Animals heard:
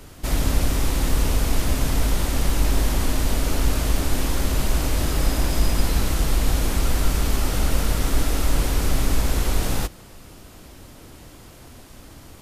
Black-throated Green Warbler